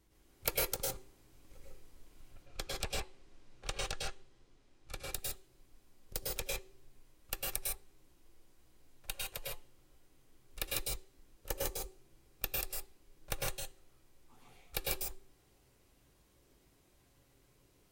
push button 03
Pushing on and off a larger button in a metal housing that resonates just a bit. Recorded with AT4021s into a Modified Marantz PMD661.